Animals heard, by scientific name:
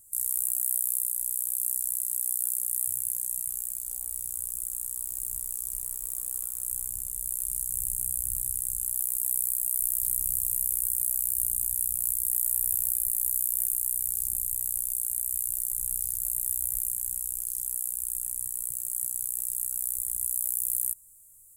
Gampsocleis glabra